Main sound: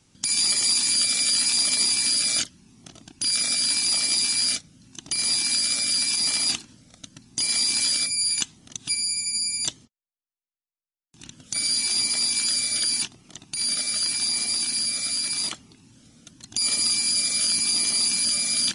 power drill